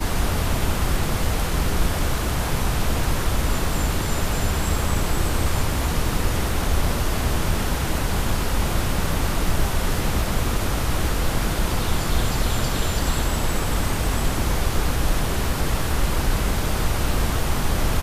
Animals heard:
Golden-crowned Kinglet, Ovenbird